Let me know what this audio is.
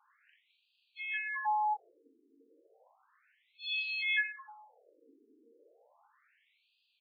Rotating a metallic chair